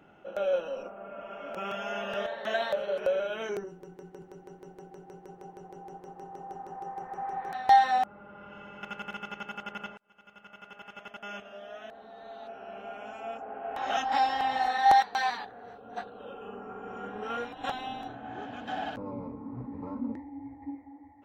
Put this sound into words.
glitched crying
creepy, crying, glitched